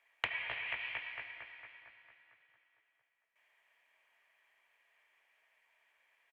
BATTERIE PACK 2 - Dubby stick delays
BATTERIE 02 PACK is a series of mainly industrial heavily processed beats and metallic noises created from sounds edited within Native Instruments Batterie 3 within Cubase 5. The name of each file in the package is a description of the sound character.